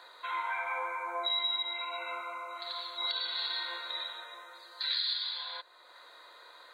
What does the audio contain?
Guitar Metallic Granulated
This could be used (for example) as a sci-fi bed or other background.
This sound was created using a guitar recording, modified with the USSS Tools for the pure data programme. I granulated it and did other things but I can't remember what.
fi, metallic, guitar, mysterious, sci-fi, sci, scifi